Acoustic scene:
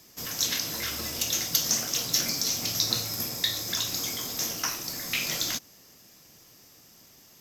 restroom